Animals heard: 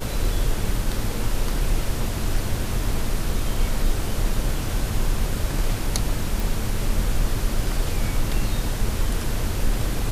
American Robin, Hermit Thrush